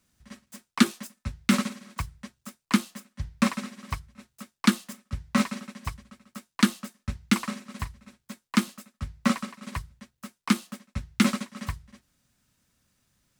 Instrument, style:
drum kit, neworleans